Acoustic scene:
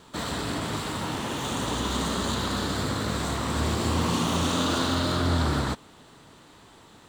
street